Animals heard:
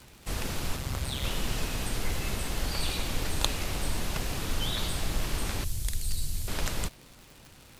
Blue-headed Vireo